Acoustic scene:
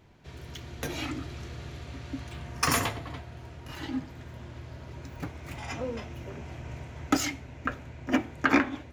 kitchen